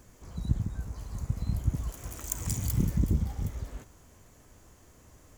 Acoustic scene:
park